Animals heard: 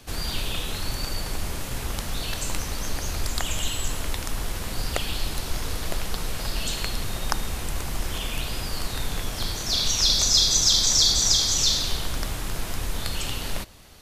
Black-capped Chickadee, Blackburnian Warbler, Eastern Wood pewee, Ovenbird, Red-eyed Vireo